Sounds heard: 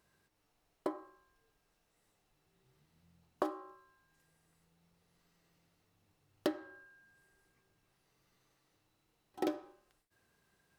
sink (filling or washing), domestic sounds and home sounds